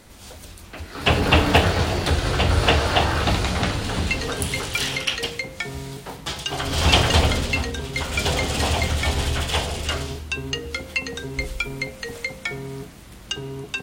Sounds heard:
phone ringing, wardrobe drawer open close